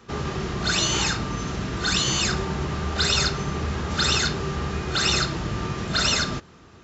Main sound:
slide rail